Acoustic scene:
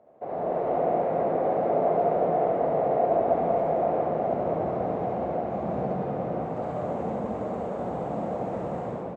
subway